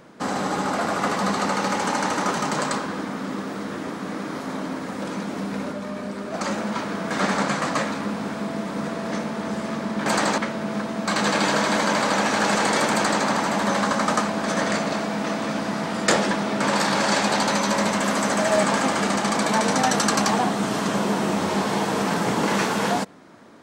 obras especulosas
especulation, field-recording, n, escavadoras, construction, obras, especulaci